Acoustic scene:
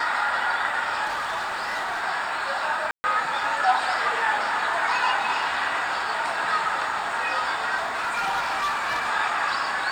residential area